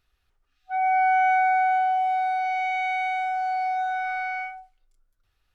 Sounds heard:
wind instrument and woodwind instrument, musical instrument, music